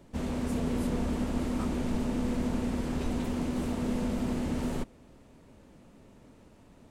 bus ride brooklyn bus annoucements stops passengers
Recording of a bus ride taken inside a bus in Brooklyn. NY, USA. Various announcements and the sound of passengers can be heard. Recorded with an H2N zoom recorder.